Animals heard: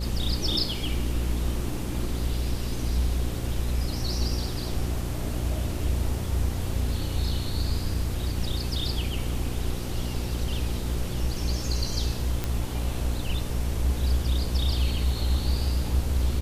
Black-throated Blue Warbler, Chestnut-sided Warbler, Mourning Warbler, Ovenbird, Red-eyed Vireo, Yellow-rumped Warbler